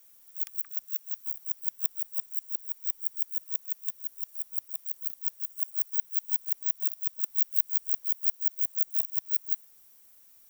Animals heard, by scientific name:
Metrioptera saussuriana